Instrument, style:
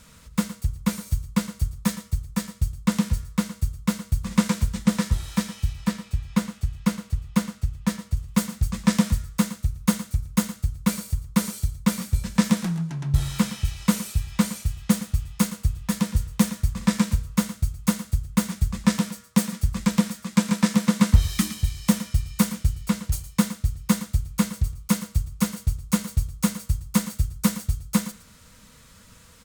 drum kit, rock